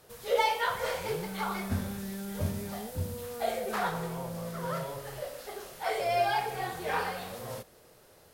At the Swim Center, in the showers
Im Schwimmbad, in der Herrendusche
Dans une piscine intérieure, dans la douche
In una piscina coperta, sotto la docchia
En una piscina cubertina, bajo la ducha